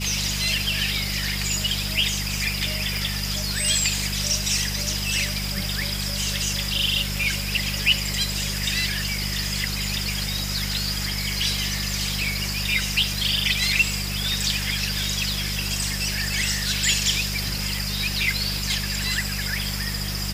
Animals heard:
Southern Black-Flycatcher